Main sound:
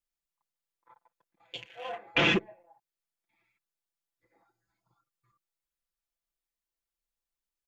cough